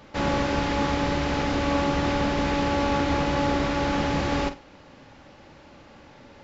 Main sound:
fan